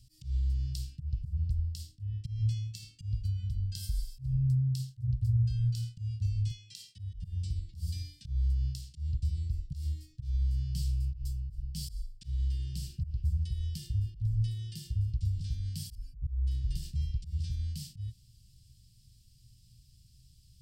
Music I made in GarageBand for something called Victors Crypt.Use it if you wanna. This turned out a bit jazzy much because of the double bass and piano. Could work great in a detective-moment in a club in the 30's, crime-stuff. Hope you like it.